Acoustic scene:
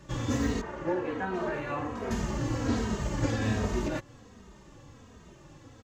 subway station